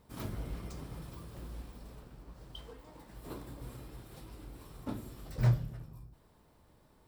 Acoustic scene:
elevator